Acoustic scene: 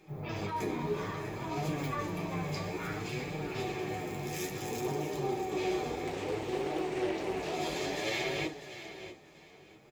elevator